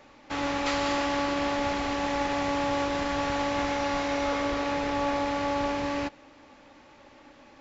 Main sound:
fan